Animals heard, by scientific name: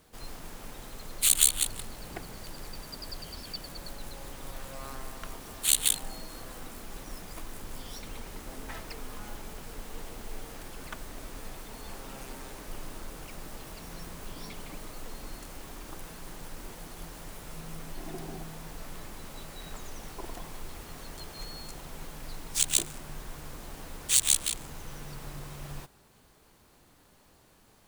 Chorthippus vagans